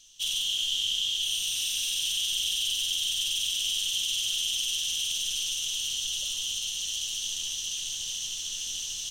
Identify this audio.
This was recorded in 2009 in a forest near Mulu in Sarawak, Malaysia (Borneo island).